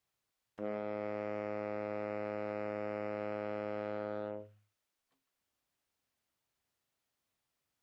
Sax Tenor - G#2
Part of the Good-sounds dataset of monophonic instrumental sounds.
instrument::sax_tenor
note::G#
octave::2
midi note::32
good-sounds-id::4965
multisample, good-sounds, tenor, sax, neumann-U87, Gsharp2, single-note